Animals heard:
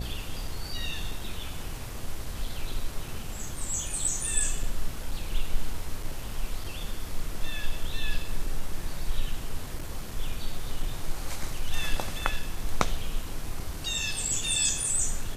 Blackburnian Warbler, Blue Jay, Red-eyed Vireo